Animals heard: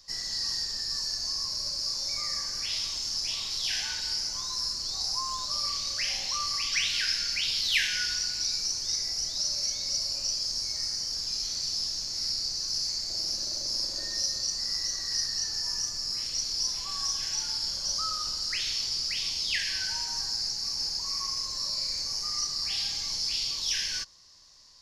Black-faced Antthrush, Black-tailed Trogon, Chestnut-winged Foliage-gleaner, Dusky-capped Greenlet, Hauxwell's Thrush, Plain-throated Antwren, Plumbeous Pigeon, Purple-throated Fruitcrow, Screaming Piha, unidentified bird